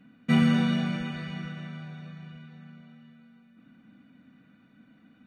7 ca chord
a sharp hit with decay
chords, hits, samples, one, sounds, synth